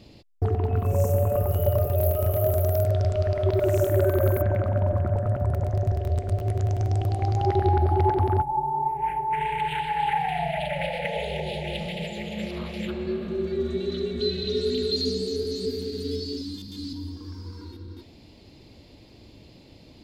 alien soundscape/ multisamples
alien, space-ships, sf